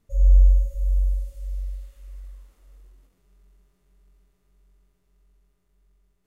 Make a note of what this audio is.
Not that is was that important after all considering the fact that the patch itself has a grainy character in the higher frequencies... No compressing, equalizing whatsoever involved, the panning is pretty wide tho, with left and right sounding rather different, but in stereo it still feels pretty balanced i think.
bass, multi-sampled, space, synthetic